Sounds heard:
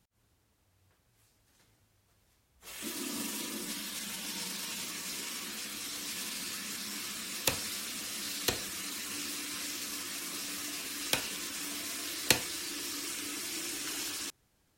light switch, running water